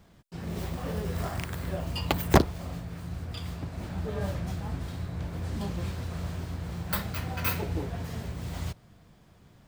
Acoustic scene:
restaurant